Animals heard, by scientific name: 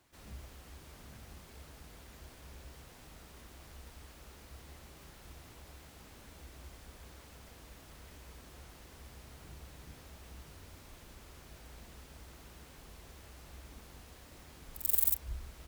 Euthystira brachyptera